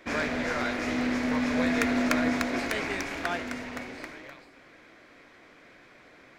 Cubs at WrigleyField
Baseball game in progress! What a view!
ambiance, baseball, chicago, field, game, wrigley